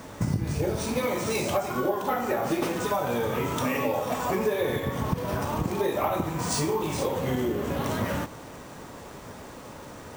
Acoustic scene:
crowded indoor